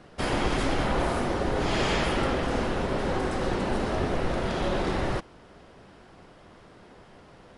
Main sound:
bus